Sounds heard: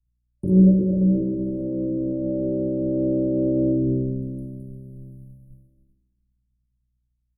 bowed string instrument, musical instrument, music